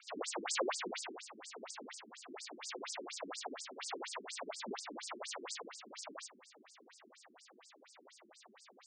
Waves in the bay
Recorder Tascam DR-05
Location Darss / Baltic Sea 2019
Water, Bodden, Wellen, Fjord